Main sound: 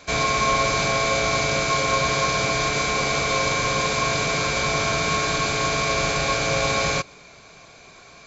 pump